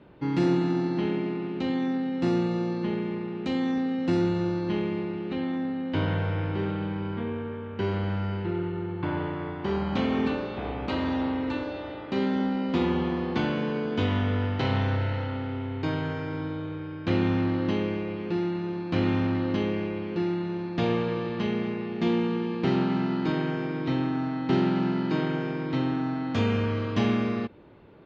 Classical Piano Loop
Tried to made a brief loop that sounded like classical or something, 97 bpm